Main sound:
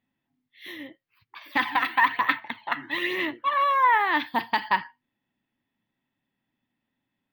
laughter